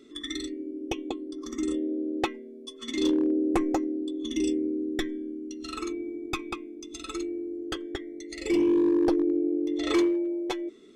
Few tones on african kalimba. Could be used as refrain in a song, for example.
romantic, refrain, sequence